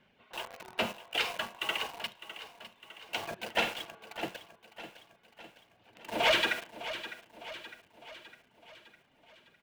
VHS eject
Sound of a VHS tape being ejected.
Eject, Videotape, VHS